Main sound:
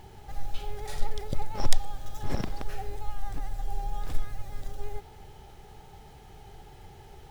mosquito